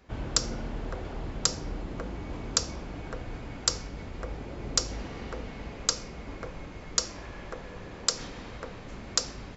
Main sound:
valve